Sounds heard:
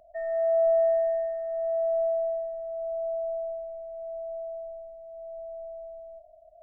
chink and clink, glass